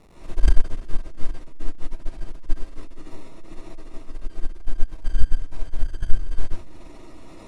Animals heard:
Hawaii Amakihi